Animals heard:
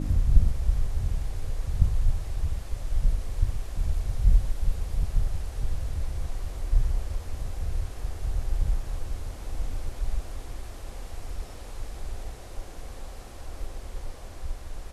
unidentified bird